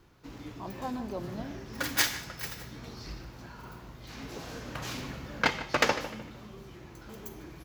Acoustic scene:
restaurant